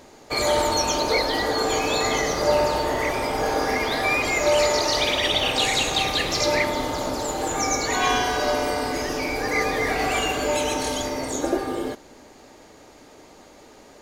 This is a short clip that can be used to establish a setting for a small old style village.
village, town, setting, design, background, foley, sound, theater